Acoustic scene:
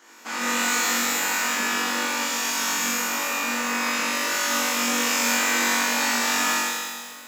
street